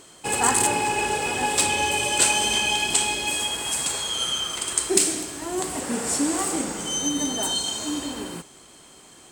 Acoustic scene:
subway station